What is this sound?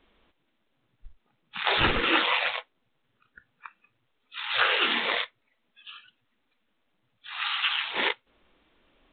Tearing paper/clothes Sound
destroy, tearing, tearing-apart